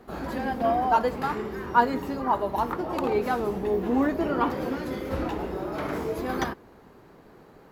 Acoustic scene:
crowded indoor